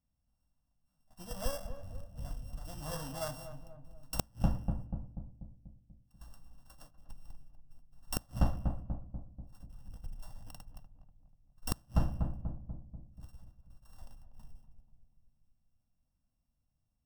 Door Slams and Opens2
A selection of door opens and slams. Standard office panel door. Room noise removed with RX7
Stereo, recorded on a Zoom
close, slamming, opening, closing, door, open, slam